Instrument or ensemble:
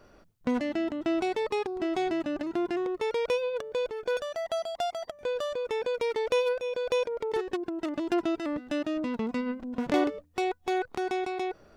acoustic guitar